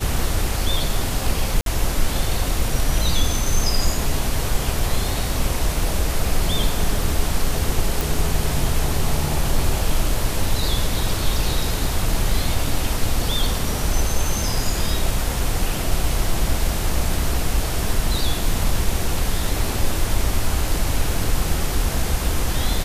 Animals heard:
Black-throated Green Warbler, Hermit Thrush, Ovenbird, Red-eyed Vireo